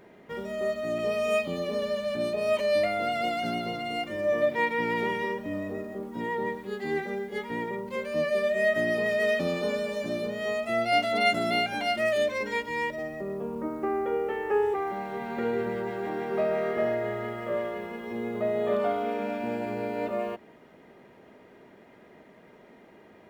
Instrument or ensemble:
accompanied violin